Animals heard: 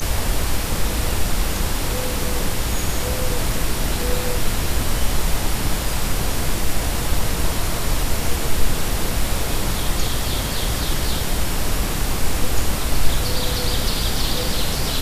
Brown Creeper, Mourning Dove, Ovenbird